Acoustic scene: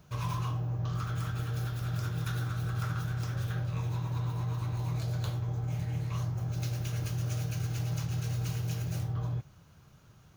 restroom